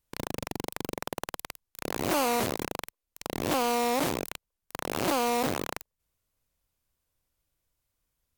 Playing around with an Atari Punk Console that a friend assembled.
Recorded with Zoom H2. Edited with Audacity.
bending, break, broken, chip, core, error, glitch, tune, tunes